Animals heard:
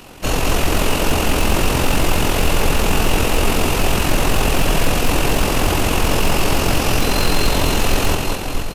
Black-throated Green Warbler